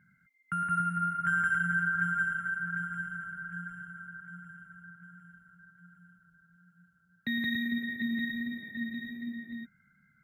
Clockwork Bells
16 bar bell melody at 80bpm in the Key of C.